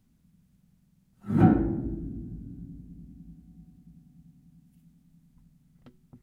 piano sfx 2
Small glissando down on the piano's strings.